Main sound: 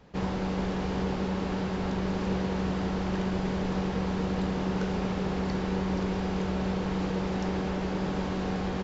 pump